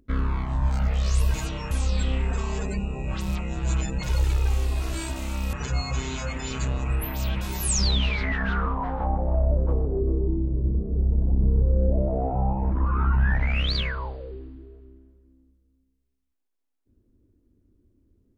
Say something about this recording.
8 measure pedal on C using Korg Wavestation and .com modular